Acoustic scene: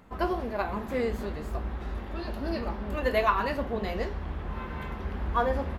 restaurant